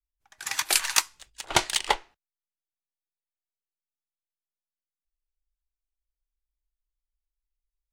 This was done for a play.